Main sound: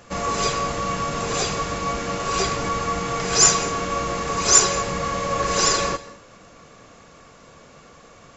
slide rail